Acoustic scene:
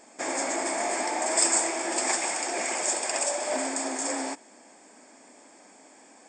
bus